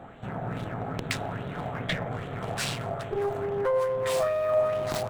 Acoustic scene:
elevator